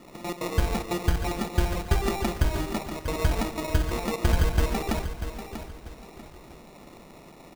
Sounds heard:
drum kit, percussion, musical instrument, music